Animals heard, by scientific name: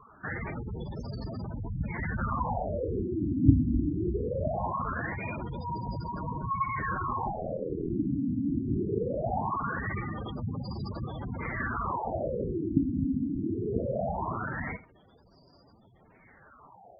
Chorthippus brunneus